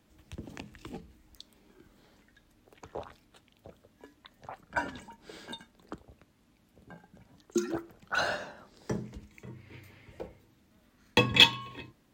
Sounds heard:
cutlery dishes